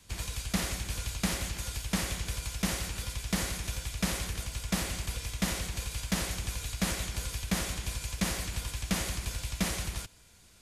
Metal Drums 6 Doubletime
metal drums doubletime
doubletime, drums, metal